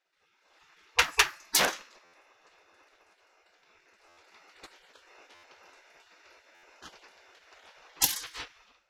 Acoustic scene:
kitchen